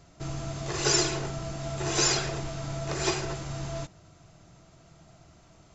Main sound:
slide rail